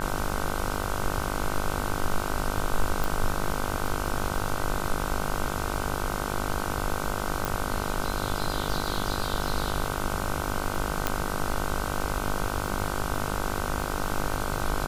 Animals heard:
Ovenbird